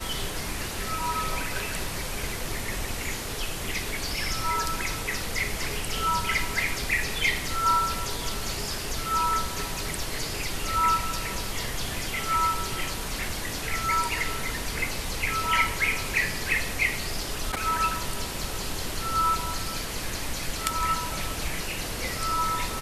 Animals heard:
Tropical Boubou, Yellow-whiskered Greenbul